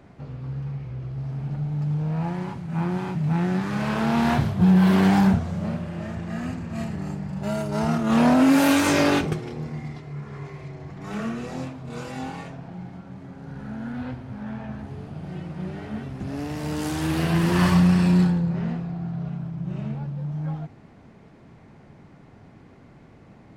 Raceway Cars Racing 5 - Long, Hard Revving
car, drive-by, driving, engine, motor, race, raceway, racing, rev, revving, speedway